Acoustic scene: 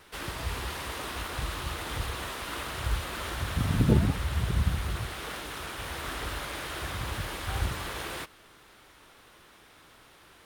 park